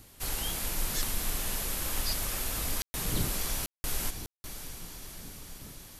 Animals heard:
Hawaii Amakihi, House Finch